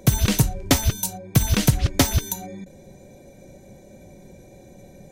Hip hop loop
Just a small loop that I created in FL Studio 9 (demo). It's supposed to be sort of like a hip-hop beat thing.
loop, hip-hop